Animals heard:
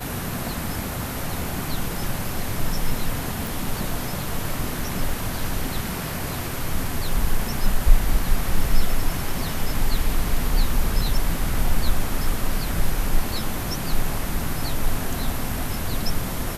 Dark-eyed Junco, Gray-crowned Rosy-Finch, White-crowned Sparrow